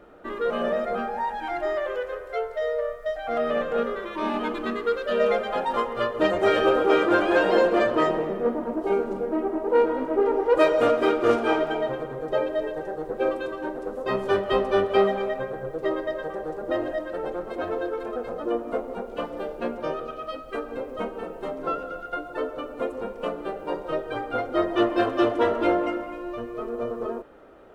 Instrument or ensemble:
wind octet